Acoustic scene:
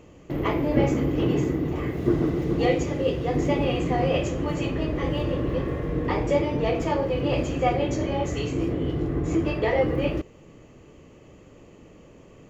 subway